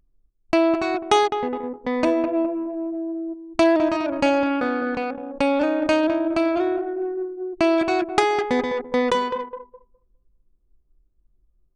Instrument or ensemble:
acoustic guitar